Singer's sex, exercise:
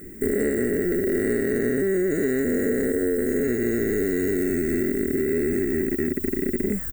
female, arpeggios